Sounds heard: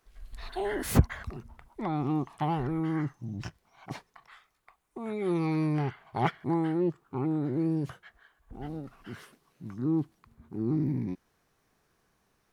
dog, domestic animals and pets, animal